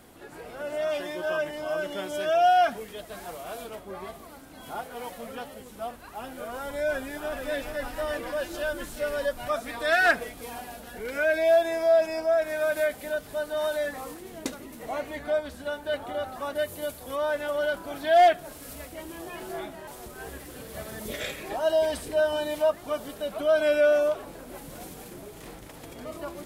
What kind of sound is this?
ambiance marche 3
A market place outside of Paris, voices of buyers,fruits and vegetable sellers, typical french atmosphere. Recorded with a zoom h2n.
french, market-place, France, Paris, language